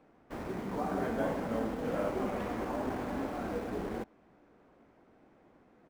crowd int small echo hallway like school echo1
crowd, echo, hallway, int, like, school, small